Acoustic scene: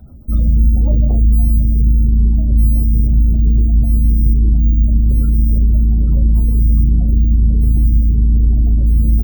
bus